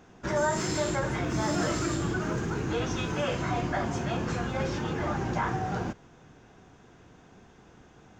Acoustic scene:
subway